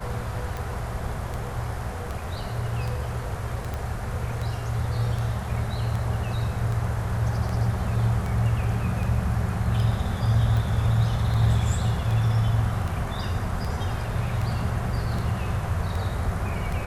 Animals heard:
Baltimore Oriole, Common Grackle, Hairy Woodpecker